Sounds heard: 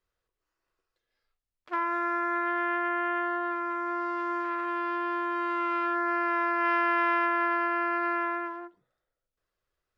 trumpet, brass instrument, musical instrument, music